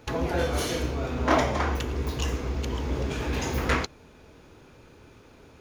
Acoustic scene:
restaurant